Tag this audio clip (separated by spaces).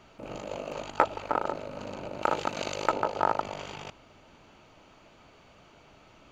piezo contact-mic coffe-machine vibration rattle expresso-cup homemade